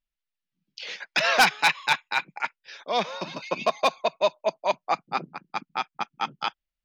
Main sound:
laughter